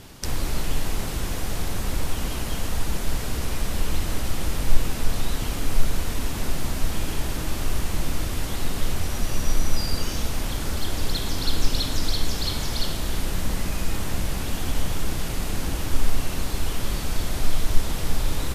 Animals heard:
Black-throated Green Warbler, Ovenbird